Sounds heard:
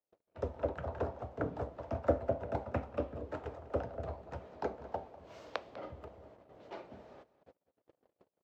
keyboard typing